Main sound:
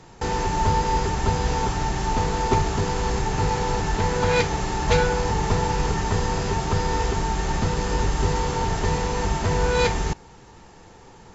slide rail